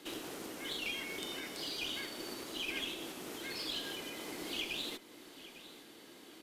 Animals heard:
Black-throated Green Warbler, Red-eyed Vireo, White-breasted Nuthatch, Wood Thrush